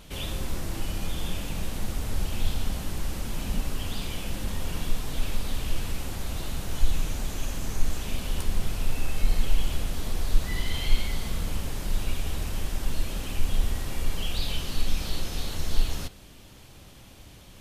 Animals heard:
Black-and-white Warbler, Blue Jay, Ovenbird, Red-eyed Vireo, Wood Thrush